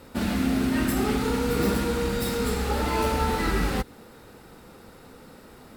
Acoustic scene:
cafe